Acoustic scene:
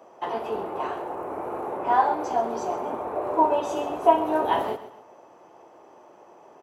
bus